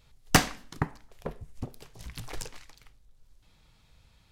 bottle hit 12
Recording of a bottle of water being thrown against my chest or into a bucket containing more bottles and water. Recorded using a Rode NT1 microphone.